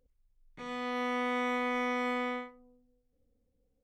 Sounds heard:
bowed string instrument, musical instrument, music